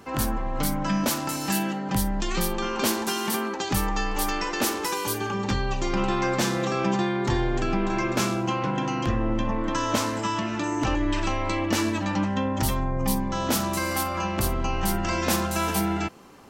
Happy Mellow 1 Loop
All the music on these tracks was written by me. All instruments were played by me as well. All you have to to is loop them and you'll have a great base rhythm for your projects or to just jam with. That's why I create these types of loops; they help me create full finished compositions. If you would like to check out my original music it is available here:
The-Road-to-Oblivion-2
Audio, Beats, Blues, Classical, Clips, Country, Dub, Dubstep, EDM, Electro, Guitar, House, Jam, Keyboards, Music, Original, Rap, Rock, Synth, Techno, Traxis